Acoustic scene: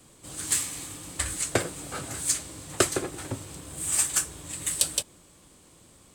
kitchen